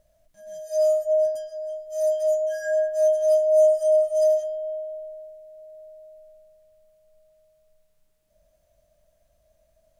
Sliding a finger around the rim of a wet wine glass, which is full of water.